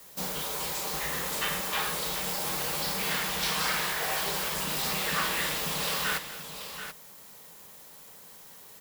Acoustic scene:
restroom